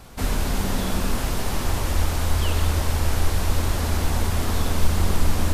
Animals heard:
Blue-headed Vireo